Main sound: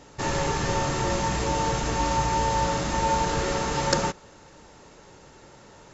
valve